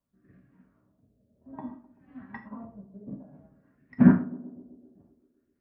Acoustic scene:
crowded indoor